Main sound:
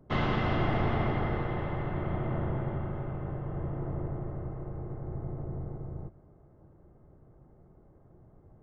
thunder